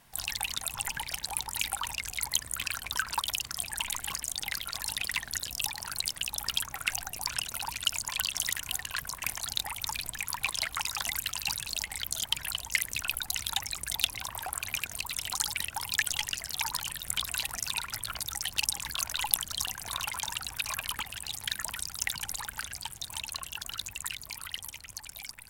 Enjoy this wonderful, clear winter creek....recorded deep in the woods on a cold December day.
ambience, cool, field-recordings, forest, nature, water